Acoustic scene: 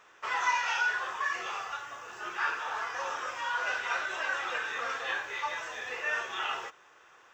crowded indoor